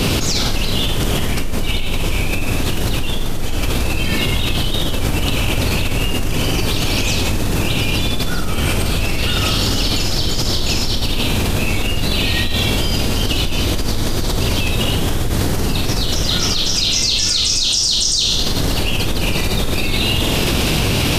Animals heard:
American Crow, American Robin, Chestnut-sided Warbler, Ovenbird, Red-eyed Vireo, Veery, Wood Thrush